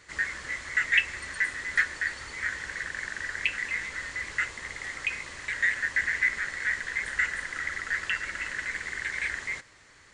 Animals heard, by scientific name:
Boana bischoffi, Sphaenorhynchus surdus